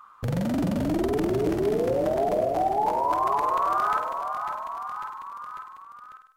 Alternate sine wave created and processed with Sampled freeware and then mastered in CoolEdit96. Mono sample stage nine. This is an extremely controversial sound. I cannot comment on it at this time.